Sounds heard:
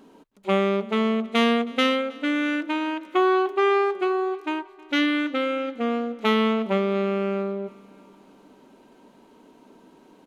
wind instrument and woodwind instrument, musical instrument, music